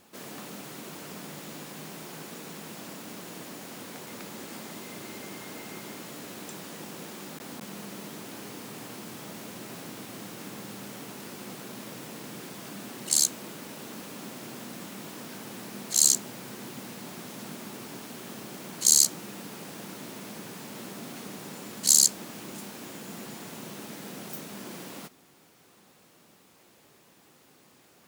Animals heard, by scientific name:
Chorthippus brunneus